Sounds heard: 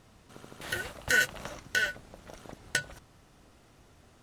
fart